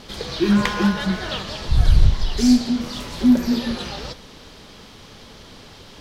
Calao Terrestre 03
Song of two males of Southern Ground Hornbill (Calao terrrestre, scientific name: Bucorvus leadbeateri), and ambient sounds of the zoo.
Spain, Barcelona, Calao, animals, birds